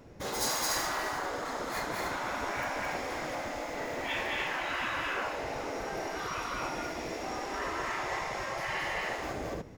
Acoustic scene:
crowded indoor